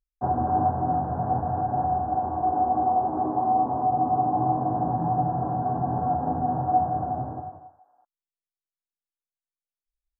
Solar startup (338268 Erokia's 'Playstation Style Power On Sound Effect')
Solar boot up.
A resampling of Erokia's 'Playstation Style Power On Sound Effect'. The sample was transposed an octave up and processed with a lowpass filter and a bell eq boost to the mid frequencies.
solar-system, star, wide, digital, electric, sound-effect, system, deep, startup, sounddesign, effect, sound-design, start-fx, sun, soundeffect, future, sfx, erokia, sci-fi, sound, space, abstract, starsystem, device-power-on-sound-1, solar-startup, star-system, fx, solar, phrase-FX